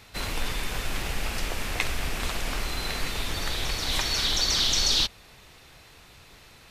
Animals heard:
Black-capped Chickadee, Ovenbird